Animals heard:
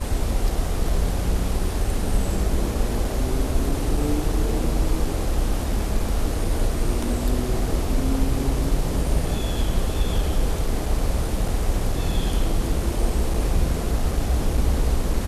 Blue Jay